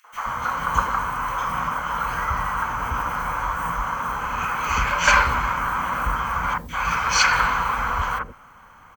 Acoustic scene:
park